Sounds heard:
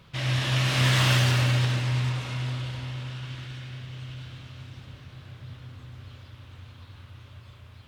motorcycle, motor vehicle (road), vehicle